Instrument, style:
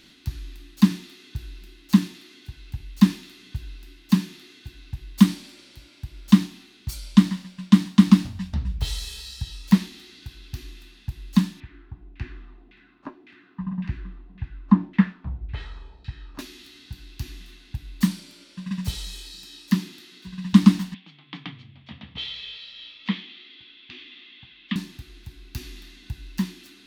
drum kit, blues